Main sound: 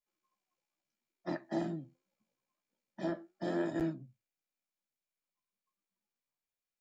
throat clearing